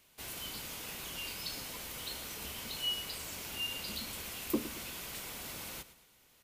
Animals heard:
Chinspot Batis